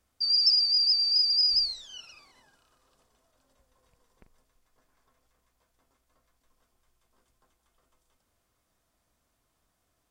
A teapot kettle whistling then taken off the stove.